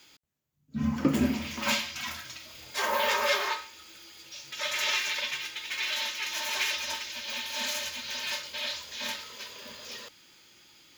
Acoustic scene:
restroom